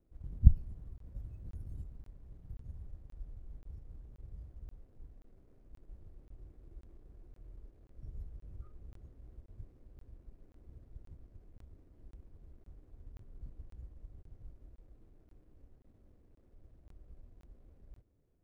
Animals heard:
Canada Goose